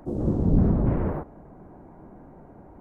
gas.whooosh
Whoosh of air.
you can support me by sending me some money:
air, balon, baloon, gas, hiss, hot, ignition, luft, swiish, swish, swoosh, whoosh